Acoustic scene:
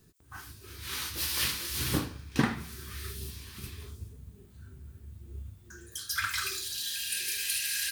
restroom